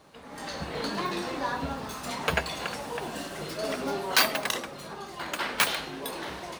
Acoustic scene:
restaurant